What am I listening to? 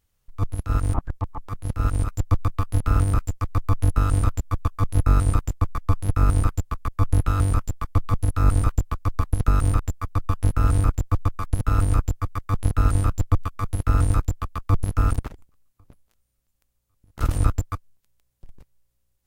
glitchy monotribe loop
digital, electronic, glitch, monotribe, noise, harsh, synth-percussion, lo-fi